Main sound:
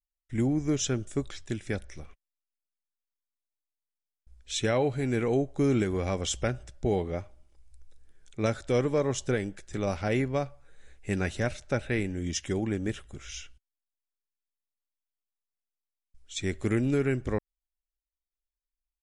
speech